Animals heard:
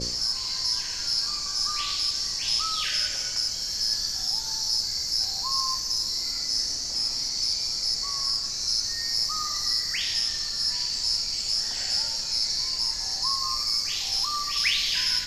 Black-faced Antthrush, Dusky-throated Antshrike, Hauxwell's Thrush, Screaming Piha, Wing-barred Piprites, unidentified bird